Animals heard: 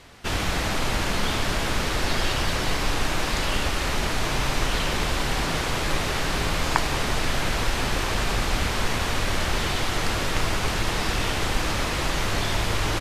Red-eyed Vireo